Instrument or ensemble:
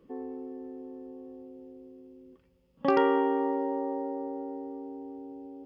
electric guitar